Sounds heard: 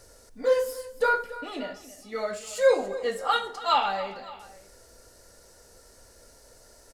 female speech and woman speaking, yell, speech, human voice, shout